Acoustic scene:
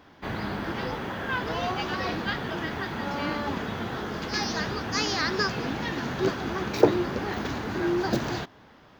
residential area